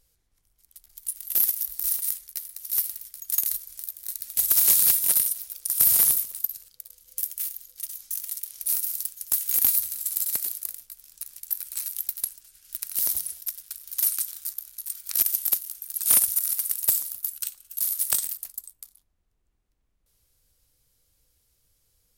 Let's drop a bunch of small seashels into a plastic bag wich contains more seashells. Recorded indoors with zoom's H1 handy recorded.
field-recording, foley, sea-shell